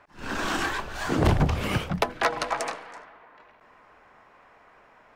hockey outdoor player checked into boards +stick fall